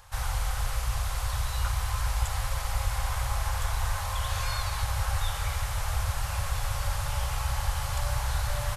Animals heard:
Gray Catbird